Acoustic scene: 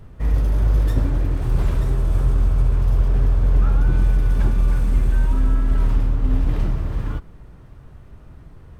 bus